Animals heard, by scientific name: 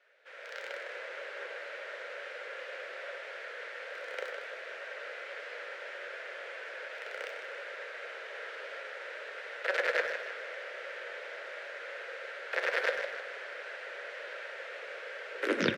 Poecilimon chopardi